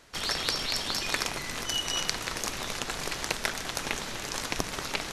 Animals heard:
Hawaii Amakihi, Iiwi